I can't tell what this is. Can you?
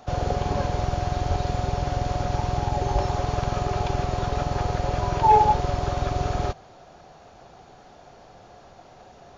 electronic generated voices and ambience sounds
electronic algorithmic sonic objects
sonic-object, electronic-voices